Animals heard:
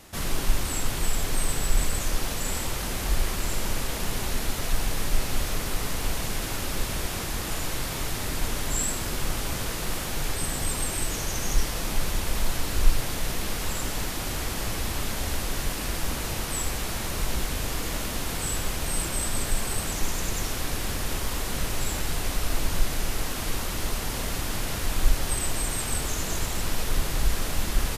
Golden-crowned Kinglet